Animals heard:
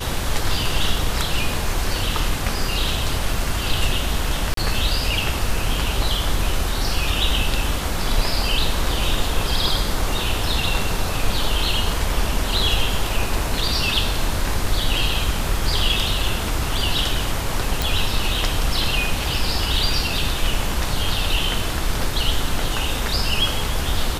Red-eyed Vireo